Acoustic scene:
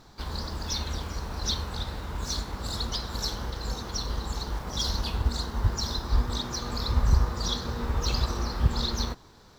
park